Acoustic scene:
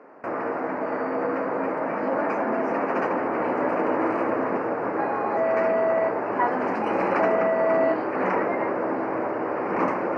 bus